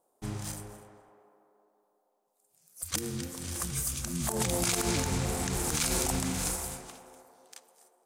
Abstract Musical / Melodic Cracking Texture
A musical / melodic cracking texture sound.
atmosphere, effect, glitch, background, soundtrack, ice, snow, atmo, synthesizer, sfx, cinematic, sci-fi, modular, film, ambiance, effects, drone, soundscape, specialeffects